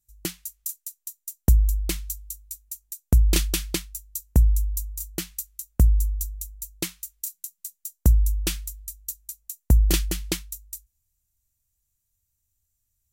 hip hop beat 13
Hip hop beat made using:
Reason 9.5
M-Audio Axiom 49 drum pads
beat, beats, drum-loop, drums, hip, hiphop, hop, loop, loops, rap